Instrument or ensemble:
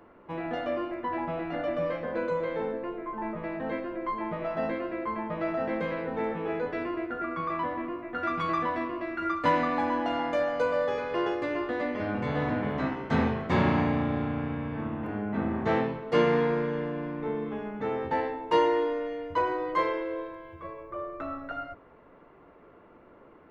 solo piano